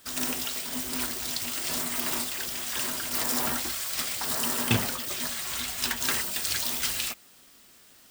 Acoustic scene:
kitchen